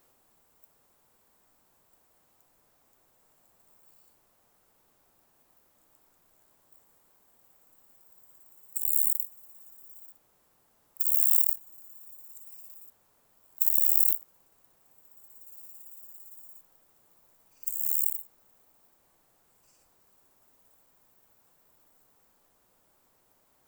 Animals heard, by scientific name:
Chorthippus albomarginatus